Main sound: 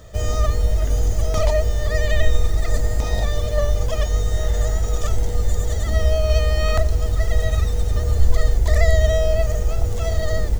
mosquito